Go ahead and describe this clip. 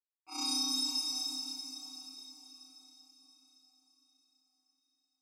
Shimmer sound created by synth